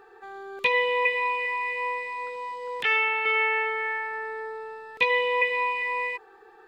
Guitar Harmonic 2 - Ping - 110bpm G
A looped 'ping' of three notes which will sit quite nicely on top of (or next to) my other upload which is unsurprisingly named 'Guitar Harmonic 1'.
fender, guitar, loop, rhythm, electric, clean